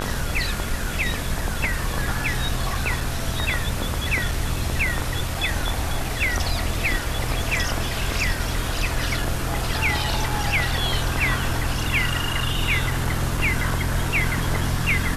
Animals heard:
Brubru, Nubian Woodpecker, Red-and-yellow Barbet